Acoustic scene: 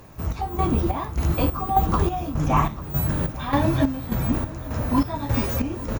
bus